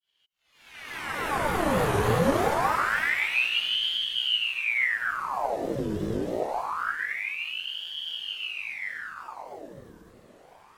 A horse vocalization edited using paulstretch and playing with tempo.
beast, chost, creature, ghoul, groan, growl, Halloween, haunted, horror, moan, monster, roar, scary, zombie